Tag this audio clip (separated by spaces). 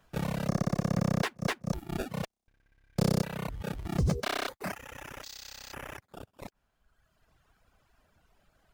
android art artificial bit command computer console cyborg databending droid drum error experiment failure game Glitch machine rgb robot robotic space spaceship system virus